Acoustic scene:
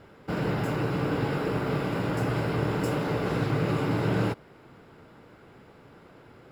elevator